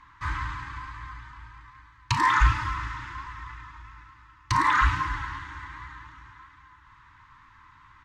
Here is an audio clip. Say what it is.
hiccups of a dinosaur x26Li2f
For it is today impossible to record the hiccup of a dinosaur, I tried to rebuild a sound that might be similar. You will decide if I was successful.